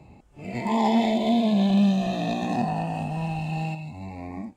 Zombie scream
For when a zombie is in pain or dies or even when it is giving you a warning
Multiuse, You, Why, Tags, Still